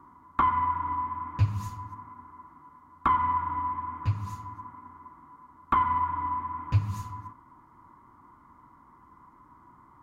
Ambient Groove 007
Produced for ambient music and world beats. Perfect for a foundation beat.
loops, groove, drum, ambient